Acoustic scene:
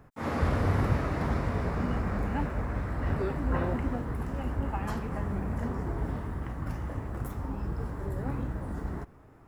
residential area